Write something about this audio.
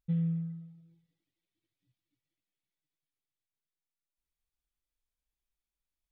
Dist Chr EMj up pm
A (5th) string 7th fret, D (4th) string 6th fret, G (3rd) string, 4th fret. Up strum. Palm muted.
rhythm-guitar, distorted, distortion, distorted-guitar, guitar, rhythm, guitar-chords, chords